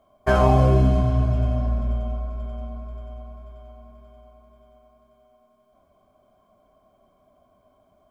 A loud, sudden haunting chord with a metal hit
creepy, digital, haunted, horror, metal, scary, spooky, sting, surprise, suspense, synth, thrill